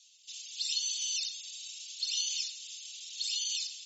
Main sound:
slide rail